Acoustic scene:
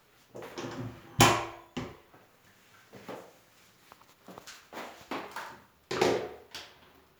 restroom